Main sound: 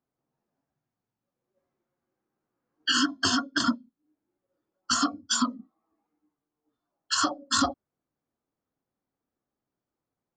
cough